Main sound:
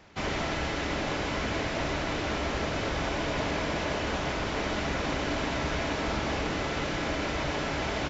fan